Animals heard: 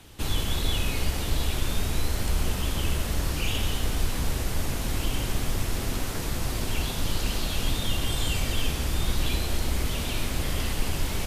Eastern Wood pewee, Red-eyed Vireo, Veery